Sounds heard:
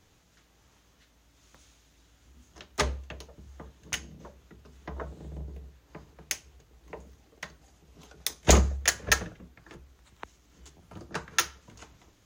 door open close, footsteps, keychain